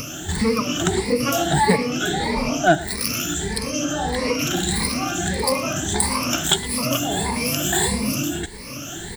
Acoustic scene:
restaurant